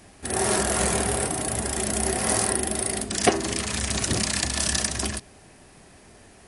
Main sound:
bicycle